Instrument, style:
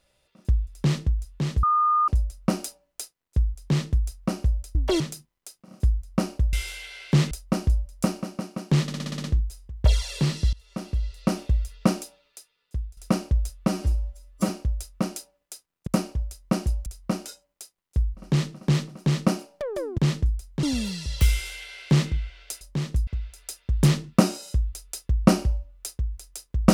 drum kit, neworleans